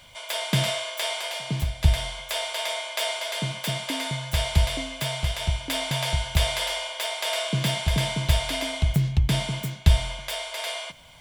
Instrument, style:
drum kit, jazz